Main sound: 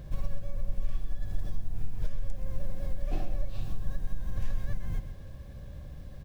mosquito